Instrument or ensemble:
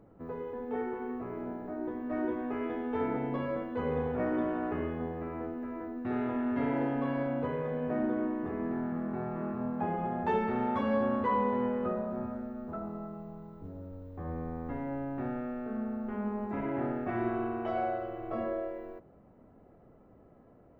solo piano